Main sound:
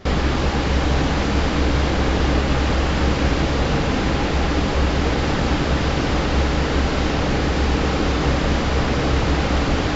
fan